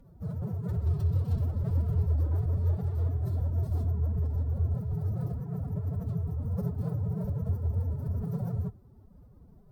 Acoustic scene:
car